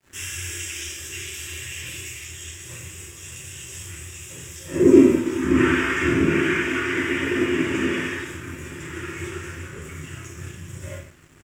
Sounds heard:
running water, toilet flushing